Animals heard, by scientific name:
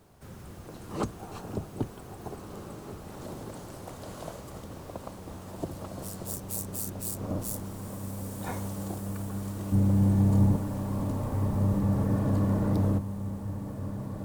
Omocestus petraeus